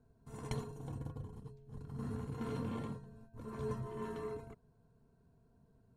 Metallic high pitched scraping
Bits of metal being scraped and cracked against various surfaces. Can be hard to listen to at times. Use in a scary movie or anywhere you need to create a disturbing, uneasy effect.